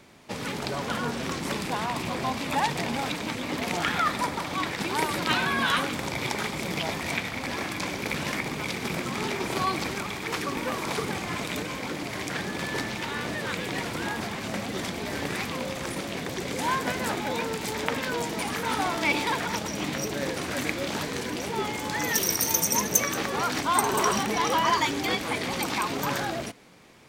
footsteps medium crowd ext gravel park good detail
crowd, ext, footsteps, gravel, medium, park